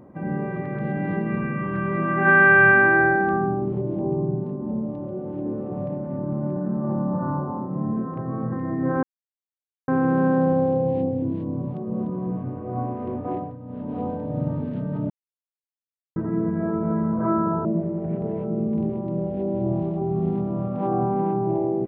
Processed Synth Chord Progression
Synth Processed Experimental Drone Ambient Atmosphere
Processed, Experimental, Atmosphere